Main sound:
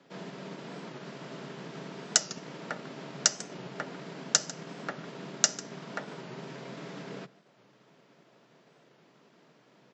valve